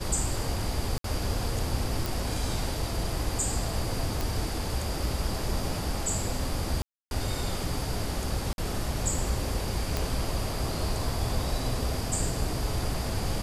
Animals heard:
unidentified bird